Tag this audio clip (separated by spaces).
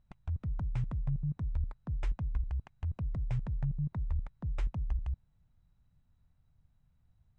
94bpm beat cheap distortion drum drum-loop drums engineering loop machine Monday mxr operator percussion-loop PO-12 pocket rhythm teenage